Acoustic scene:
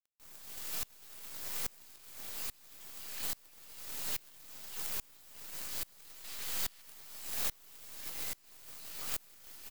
kitchen